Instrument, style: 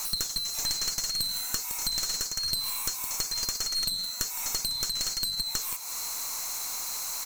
drum kit, rock